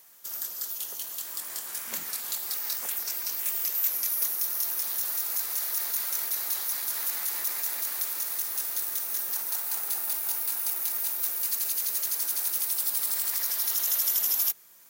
My recording of a sprinkler in my moms garden. If you use it in a song, post it here!
background, garden, watering, water, sprinkler, field-recording